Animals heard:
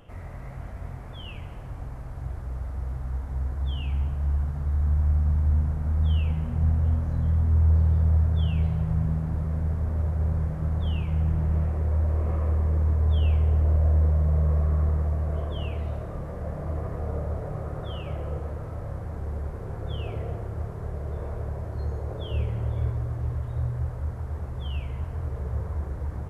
Veery